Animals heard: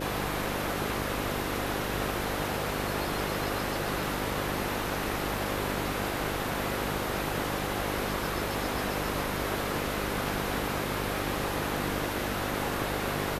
Dark-eyed Junco